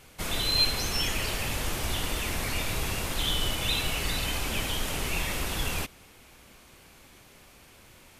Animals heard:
American Robin, Hermit Thrush